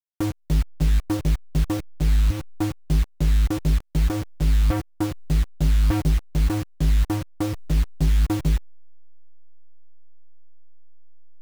gl-electro-bass-loop-015
This loop was created using Image-Line Morphine synth plugin
bass, dance, electro, electronic, loop, synth, techno, trance